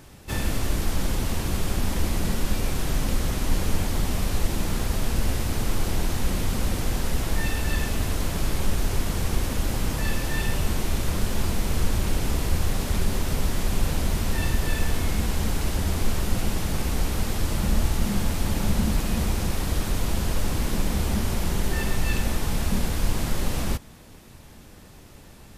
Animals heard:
Blue Jay